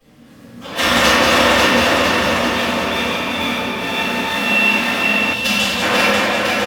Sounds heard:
printer, mechanisms